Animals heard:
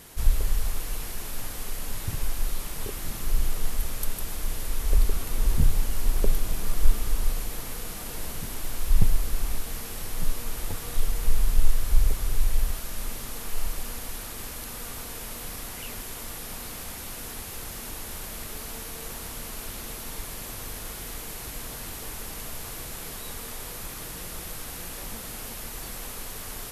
Eurasian Skylark